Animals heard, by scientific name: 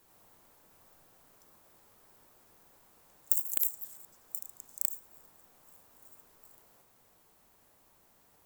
Psophus stridulus